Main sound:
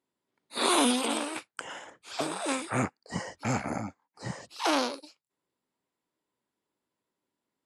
sniff